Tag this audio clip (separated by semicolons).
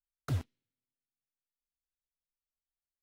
Kick; compressors; lo-fi; sample